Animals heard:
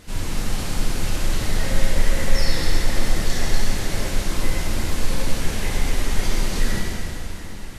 Erckel's Francolin, Warbling White-eye